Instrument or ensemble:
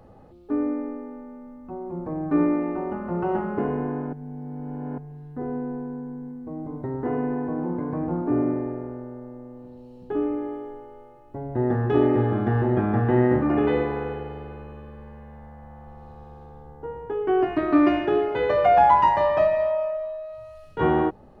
solo piano